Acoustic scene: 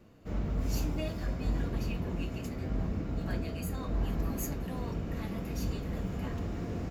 subway